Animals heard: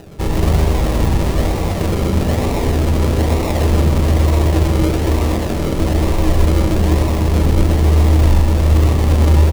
American Robin, Red-bellied Woodpecker